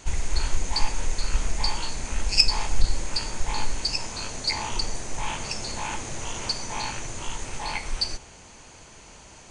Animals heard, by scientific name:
Dendropsophus minutus, Dendropsophus nanus, Pithecopus azureus, Scinax fuscovarius